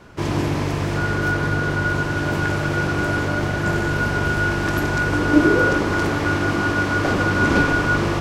passeig de gracia station 1
Field recording taken at Passeig de Gràcia train station in Barcelona. Recorded with a Zoom H2.